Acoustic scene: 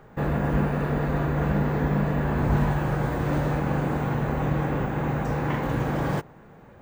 elevator